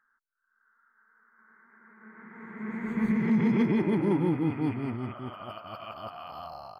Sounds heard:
laughter, human voice